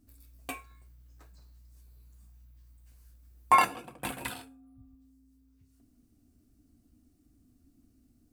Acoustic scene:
kitchen